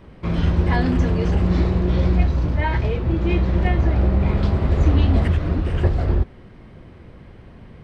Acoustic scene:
bus